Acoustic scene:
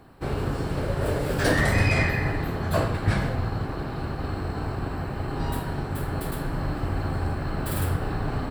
elevator